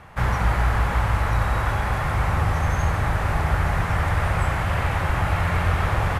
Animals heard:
Black-capped Chickadee